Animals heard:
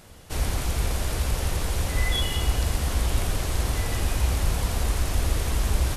Wood Thrush